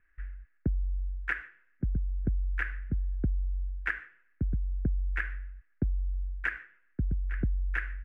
TruthBeat 2 is the kick drum and claps without the snare overlayed on 2 and 4.